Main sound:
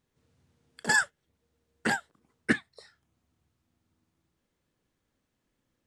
cough